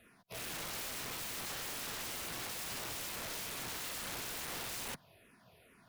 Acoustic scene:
restroom